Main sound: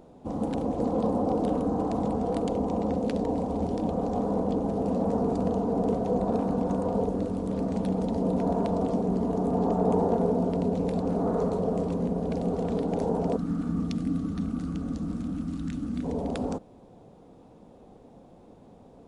airplane